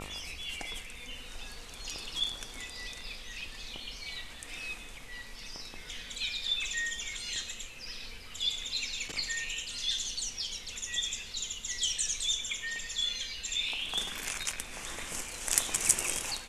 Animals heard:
Apapane, Iiwi, Omao, Red-billed Leiothrix, Warbling White-eye